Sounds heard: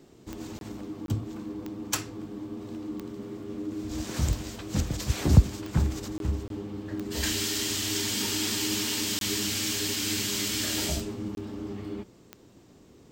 footsteps, light switch, running water